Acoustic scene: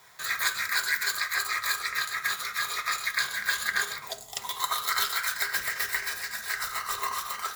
restroom